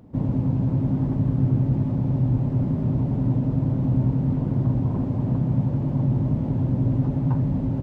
Large ship engine running recorded in cabin
Large ship 40 metres long boat with engines running. M/V blue Horizon, operating in the Red Sea. The engines shut down about 1 min in leaving the sound of the power generator and air conditioning. Recorded with a Contour+2 Camera.
aircon, boat, field-recording, hum, marine, mechanical, nautical, sea, ship, throb